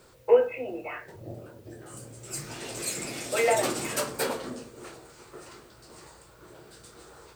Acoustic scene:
elevator